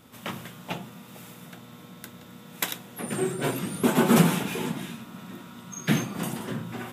Dover Impulse Traction elevator closing
Recorded in 2012 with an iPhone 4S.
closing, doors, elevator, close, door